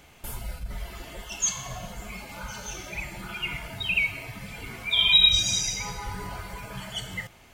A short bird sounds clip
A short clip of bird sounds recorded outside of Philadelphia in May 2020.
spring, birds, birdsong, field-recording, nature, bird